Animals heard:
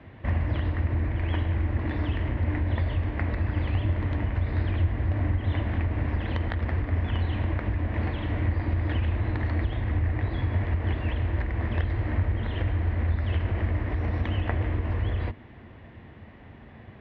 Eastern Wood-Pewee, Red-eyed Vireo